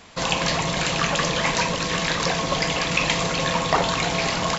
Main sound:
pump